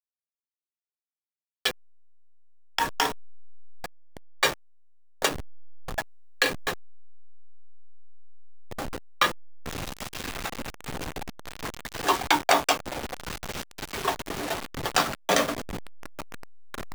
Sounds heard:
cutlery dishes, running water